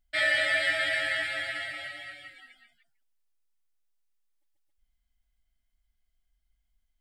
Long Very Annoying Siren or Alarm
Synthesized sound - background siren or alarm, might be in the background of alien soundscape.
accident, alarm, alien, annoying, creepy, eerie, horror, incident, long, scary, siren, synthesized